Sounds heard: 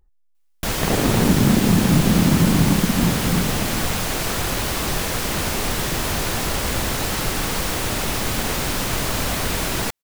boom, explosion